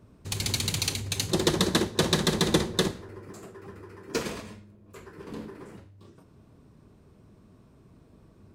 pinball-backbox scoring mechanism in action
Backbox scoring mechanism of a 1977 Gottlieb Bronco Pinball machine. Recorded with two Neumann KM 184 in an XY stereo setup on a Zoom H2N using a Scarlett 18i20 preamp.
pinball, Scarlett-18i20, bar-athmosphere, gameroom, Focusrite, bronco, plunger, Neumann-KM-184, Zoom-H2N, arcade, flipper, Gottlieb, bumper, game